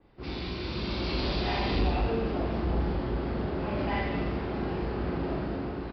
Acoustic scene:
subway